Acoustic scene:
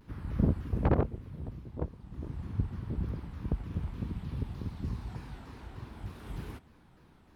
residential area